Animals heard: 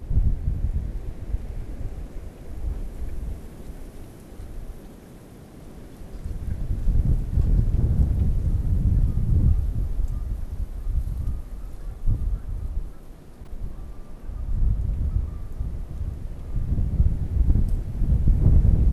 Canada Goose